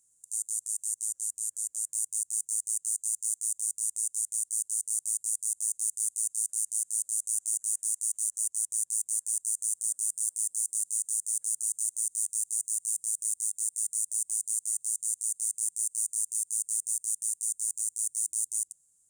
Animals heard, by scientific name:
Diceroprocta texana